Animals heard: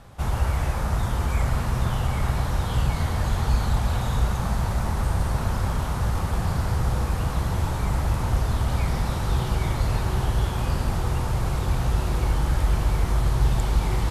Northern Cardinal